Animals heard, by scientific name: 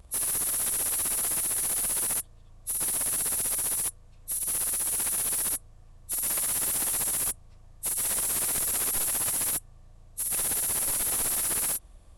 Bicolorana bicolor